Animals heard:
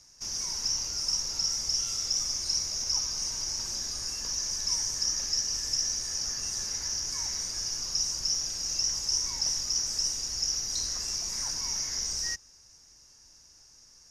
Barred Forest-Falcon, Buff-throated Woodcreeper, Collared Trogon, Gray Antbird, Hauxwell's Thrush, Plain-winged Antshrike, Purple-throated Fruitcrow